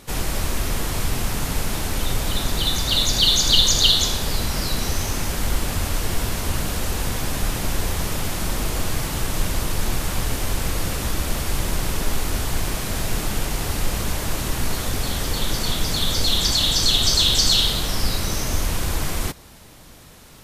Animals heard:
Black-throated Blue Warbler, Ovenbird